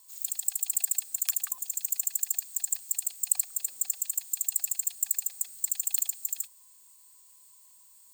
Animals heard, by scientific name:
Decticus albifrons